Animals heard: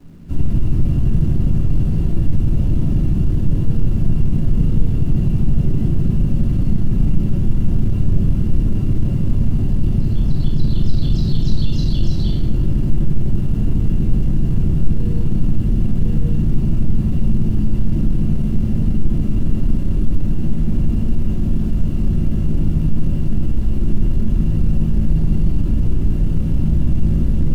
Black-throated Green Warbler, Mourning Dove, Ovenbird